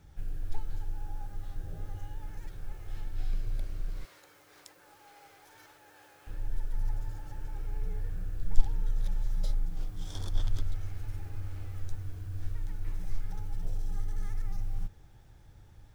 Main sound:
mosquito